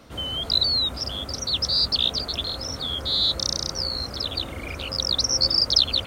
Eurasian Skylark, Alauda arvensis, singing high in the sky it's typical twittering song during spring. Marantz PMD671, Vivanco EM35 on parabolic shield.
skylark, Alauda-arvensis